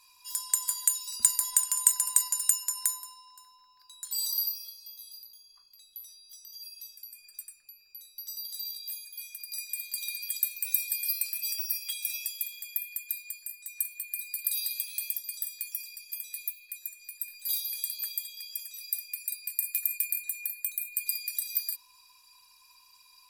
This is an ensemble of bells. Four different bells were used here. All small bells but with nice sounds.
I used this sound in the production of the album NEXT.
jingle, tinkle, percussion, ambient, bells, high, soft